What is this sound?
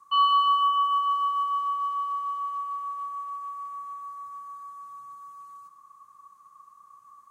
An old hand bell recorded using an AKG Perception 200 microphone at close range and a Roland SP-404sx. This is a single stroke of the bell, capturing lots of ringout. I used Audacity to remove ambient noise from my studio to provide a clean sound. I believe the bell was used for signaling the start of school many years ago. It is marked B 39.